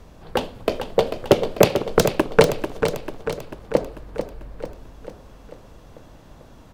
woman running on pavement stops hiheels 3
footsteps, pavement